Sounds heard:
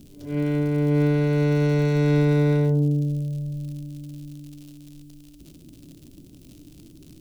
bowed string instrument, musical instrument, music